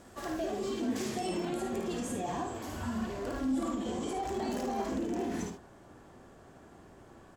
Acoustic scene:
crowded indoor